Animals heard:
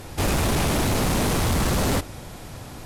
Tufted Titmouse